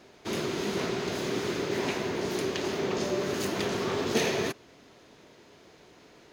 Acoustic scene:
subway station